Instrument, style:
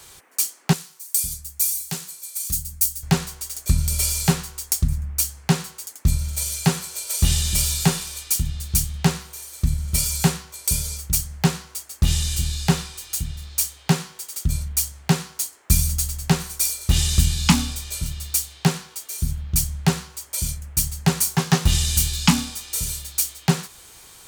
drum kit, rock